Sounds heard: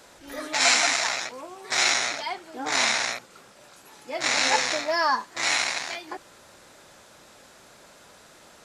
bird, wild animals, animal